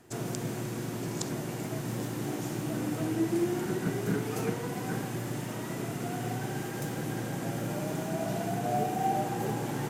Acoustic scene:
subway